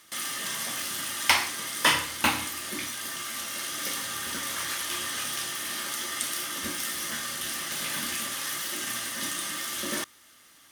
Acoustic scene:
restroom